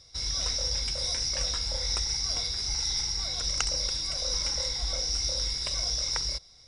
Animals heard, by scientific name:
Boana lundii, Dendropsophus cruzi, Physalaemus cuvieri